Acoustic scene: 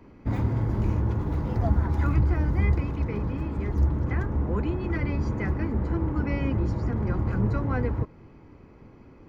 car